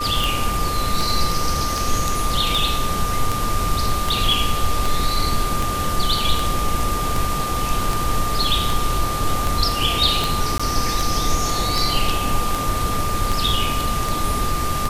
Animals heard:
Black-throated Blue Warbler, Hermit Thrush, Red-eyed Vireo